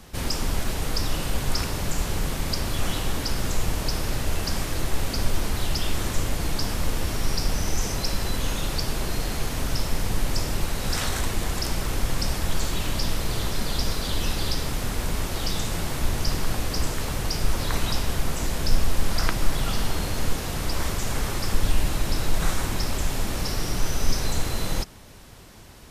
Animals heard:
Black-throated Green Warbler, Ovenbird